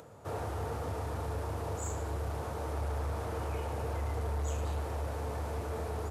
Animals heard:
Baltimore Oriole, unidentified bird